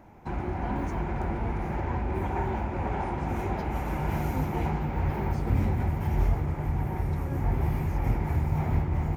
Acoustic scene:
subway